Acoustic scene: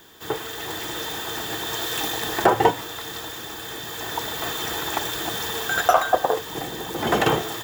kitchen